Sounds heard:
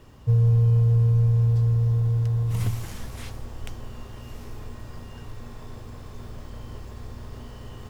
acoustic guitar, guitar, plucked string instrument, musical instrument, music